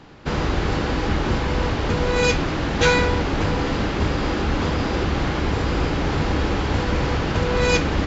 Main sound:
slide rail